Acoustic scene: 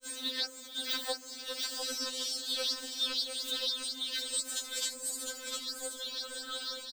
park